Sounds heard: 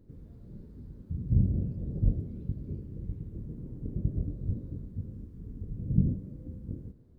thunder, thunderstorm